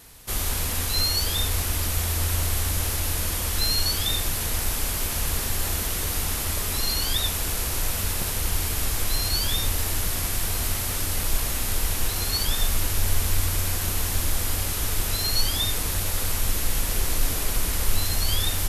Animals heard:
Hawaii Amakihi